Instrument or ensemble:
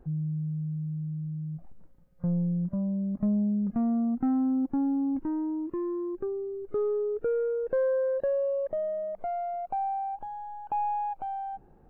electric guitar